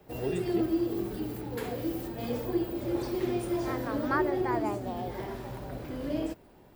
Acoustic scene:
crowded indoor